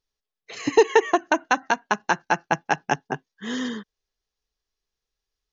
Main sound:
laughter